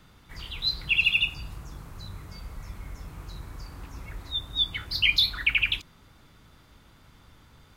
Nightingale song 2
This track was recorded at the end of May 2008 in the middle of the day near the "Park der Sinne", the "Park of the senses", which seems pretty appropriate !! What a beautiful song! Is this nightingale telling us something?
OKM II microphones with A3 adapter into iriver ihp-120.
binaural, birdsong, csalogany, etelansatakieli, field-recording, fulemule, luscinia-megarhynchos, nachtigall, nature, nightingale, rossignol, rossignol-philomele, rossinyol, rouxinol, ruisenor-comun, slowik-rdzawy, sornattergal, spring, sydlig-nattergal, sydnaktergal, usignolo